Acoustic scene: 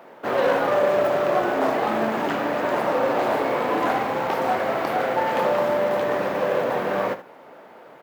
crowded indoor